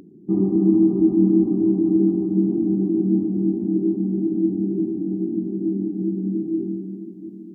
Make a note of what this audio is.
Kalimba Atmosphere
sampled my kalimba & stretched the sound
used tool: FL Studio